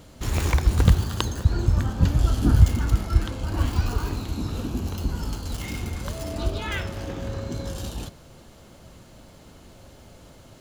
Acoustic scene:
residential area